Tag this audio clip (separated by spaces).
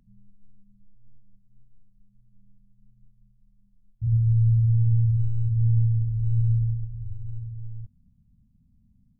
sci-fi bass synthsizer ambience outher backgroung creepy deep remix electro pad dark suspence score space synth spooky soundscape soundesign ambient low illbient filter film atmosphere reverb processed soundtrack